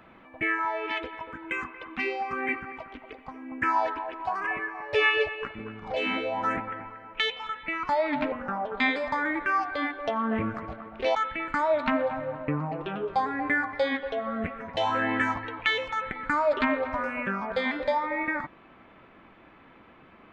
This is short, quiuck fank minor composition. Key in Am.
Made record through "presonus inspire 1394".
chord, chords, clean, delay, electric, fank, guitar, Minor, music, phase, power-chord, Quick, reverb, reverberation, solo, song, string